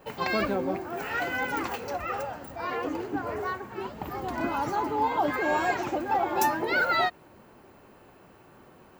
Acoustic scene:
residential area